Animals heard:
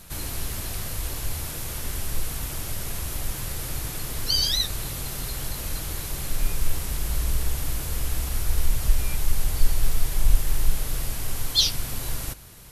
Hawaii Amakihi